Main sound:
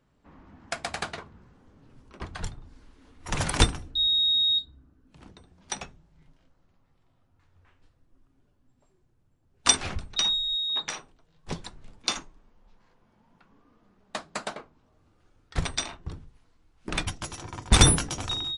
alarm